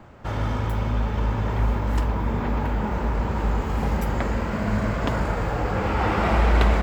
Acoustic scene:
street